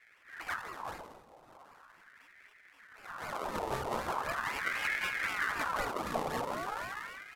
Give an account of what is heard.
Mind Ambient 14
This is the Nord Lead 2, It's my new baby synth, other than the Micron this thing Spits out mad B.O.C. and Cex like strings and tones, these are some MIDI rythms made in FL 8 Beta.
ambient, backdrop, background, electro, glitch, idm, melody, nord, rythm, soundscape